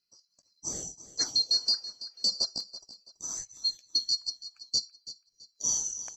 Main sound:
laughter